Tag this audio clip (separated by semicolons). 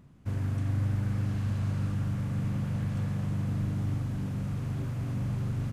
birds; field-recording; gun; plane; wind